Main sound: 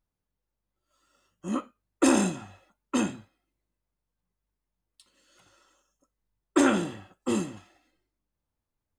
throat clearing